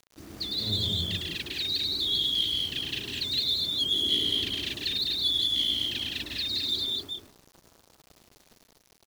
Song of a Reed Warbler (thanks Reinsamba), crystal clear and very close. The bird was two m away inside vegetation but I couldn't see him. In background, Greater Flamingo, insects, a very distant airplane. Recorded near Centro de Visitantes Jose Antonio Valverde (Donana, S Spain) using Sennheiser MKH60 + MKH30 into Shure FP24 and Edirol R09 recorder, decoded to mid/side stereo with Voxengo free VST plugin
birds, ambiance, donana, south-spain, nature, acrocephalus, field-recording, marsh